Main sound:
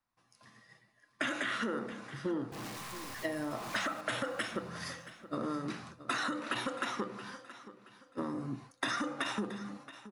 cough